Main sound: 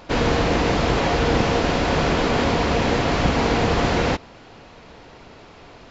fan